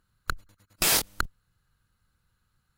Casio pt-1 "swing" drum pattern
80s, casio, drumloop, loop, pt1, retro, swing